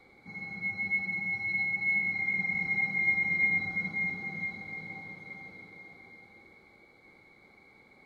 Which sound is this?
Subliminal Scream
Atmospheric horror noise somewhat reminiscent of a scream.
Evil, Scream, Freaky, Halloween, Atmosphere, Horror, Terror, Scary